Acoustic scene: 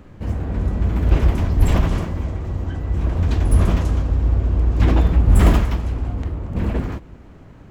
bus